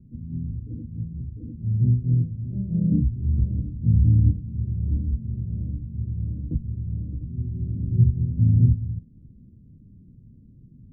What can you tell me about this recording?
s lounge wah organ 1
A lot of trying to make some loungeish sounds on my Casio synth. Maybe some fragments of this thing will be useful for you?